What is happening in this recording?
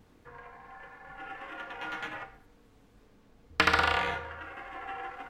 Ball on table
I recorded this for a pinball game I worked on. It's multiple sounds of a marble being dropped onto a hard table and rolling around. It's meant to simulate the sound of a pinball being put into play on a pinball table. Enjoy!
Pinball-roll, Marble, Clack, Drop, Multiple-drops, Pinball, Rolling, Multiple-rolls, Sharp, Marble-on-table, marble-bounce